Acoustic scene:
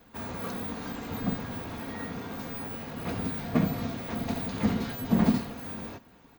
bus